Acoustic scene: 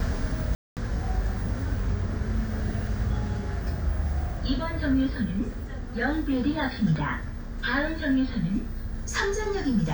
bus